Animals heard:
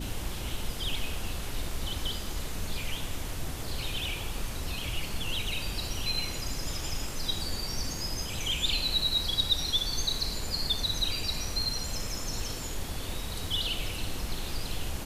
Eastern Wood pewee, Ovenbird, Red-eyed Vireo, Winter Wren